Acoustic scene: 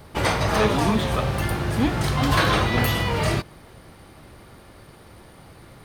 restaurant